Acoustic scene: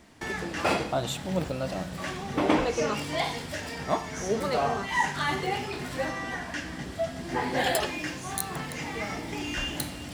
restaurant